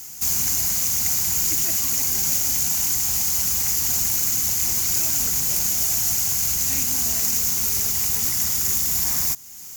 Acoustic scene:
park